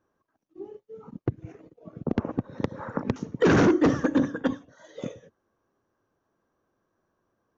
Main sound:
cough